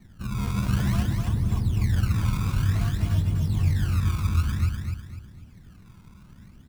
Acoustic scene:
car